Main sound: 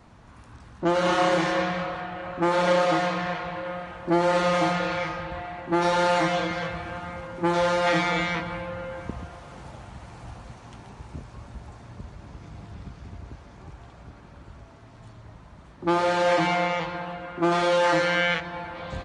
fire alarm